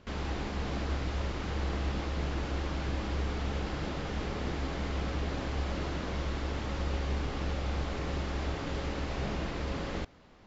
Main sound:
fan